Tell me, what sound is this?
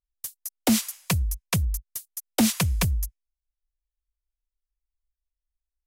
Just some dubstep drums. Made in FL Studio 12. Samples from Vengeance Dubstep 2 with some compression.
dubstep, drums, beat, 140bpm